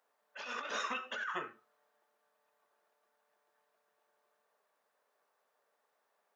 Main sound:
cough